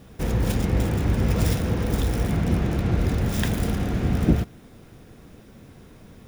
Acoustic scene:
subway